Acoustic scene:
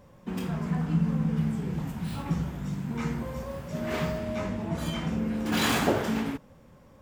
cafe